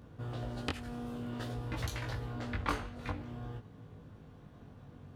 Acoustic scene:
kitchen